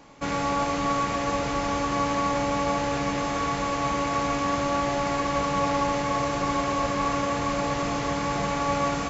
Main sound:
fan